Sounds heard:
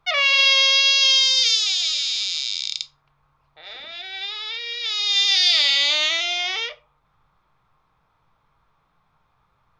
squeak, door, domestic sounds and home sounds